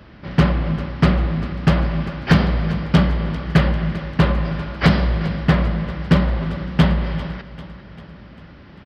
Mix of a recording of drums, recorded through a preamp. Reverb and effects added in Cubase.